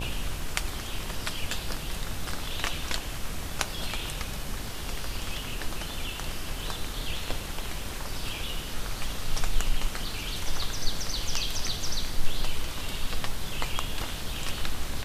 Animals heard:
Ovenbird, Red-eyed Vireo